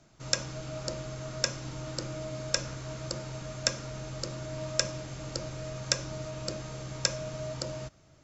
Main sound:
valve